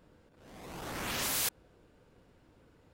po-12-noise-3
Recorded from the drum machine PO-12 by Teenage Engineering.
lofi, drums, pocket, lo-fi, kit, 12, machine, drum, teenage, po-12, engineering, po, operator